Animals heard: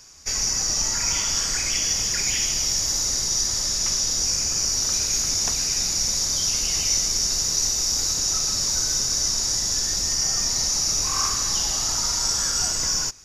Buff-breasted Wren, Buff-throated Saltator, Mealy Parrot, Rufous-fronted Antthrush